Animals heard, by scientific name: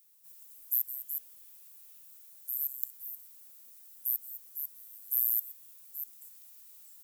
Odontura aspericauda